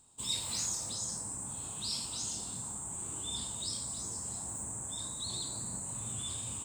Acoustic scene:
park